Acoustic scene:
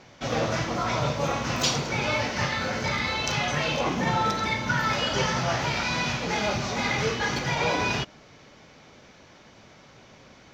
crowded indoor